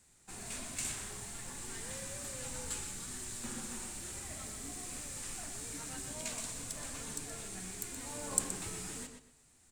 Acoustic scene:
restaurant